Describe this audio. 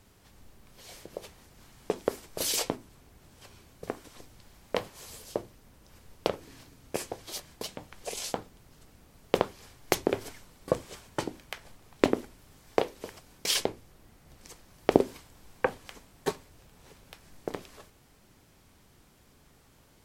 lino 10b startassneakers shuffle threshold
Shuffling on linoleum: low sneakers. Recorded with a ZOOM H2 in a basement of a house, normalized with Audacity.
footstep, footsteps, step, steps, walk, walking